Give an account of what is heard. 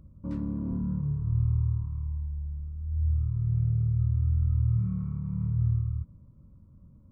Processing of a vocalization that originally resembled a didgeridoo.